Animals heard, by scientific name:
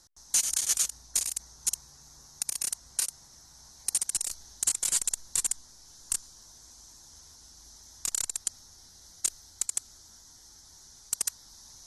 Magicicada cassini